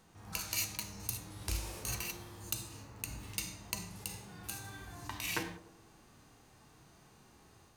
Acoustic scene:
restaurant